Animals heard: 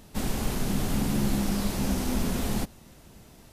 Black-throated Blue Warbler